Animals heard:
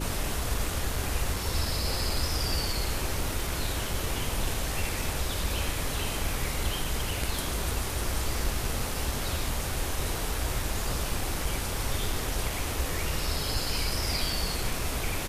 Black-headed Grosbeak, Orange-crowned Warbler